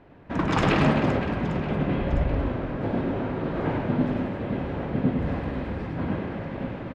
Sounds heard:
train, rail transport, vehicle